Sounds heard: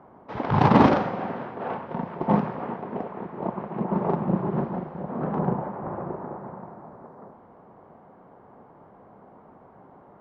thunder, thunderstorm